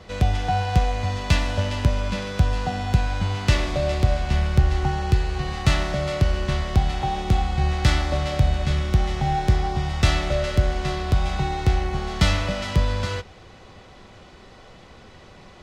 Electropop Base Loop.
Edited in abletonlive,Massive And Sylenth1 synths.